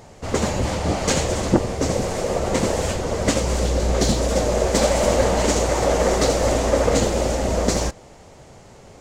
Inside a TER train in France, sometimes a few people speaking in the compartment but very discreet. Made to help sleeping ;-) Recorded with integrated microphon on a Samsung Galaxy SII.